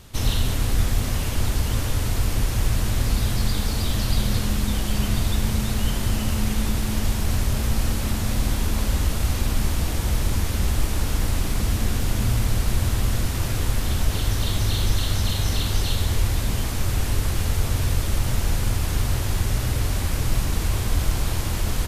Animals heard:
Ovenbird, Purple Finch